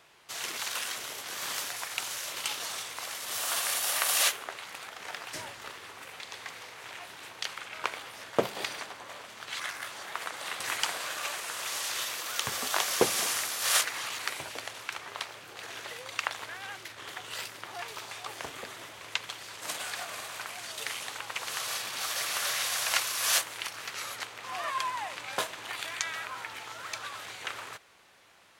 skating rink outdoor kids, teenagers nearby2 busier +kid pushing shovel on ice intermittently
teenagers, rink, skating, push, shovel, kids, outdoor